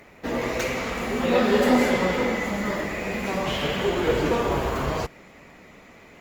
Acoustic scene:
subway station